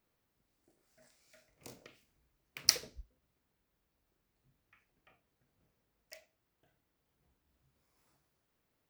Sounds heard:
door open close, wardrobe drawer open close